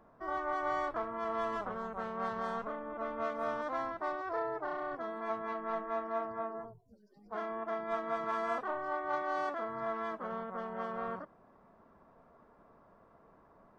Hunting horn players recorded at a dog and hunting festival in La Chatre (France)
berry, france, horn, hunting, tradition